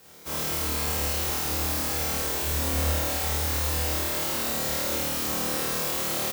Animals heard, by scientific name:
Poecilimon antalyaensis